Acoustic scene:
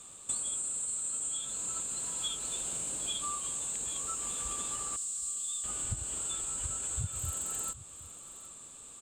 park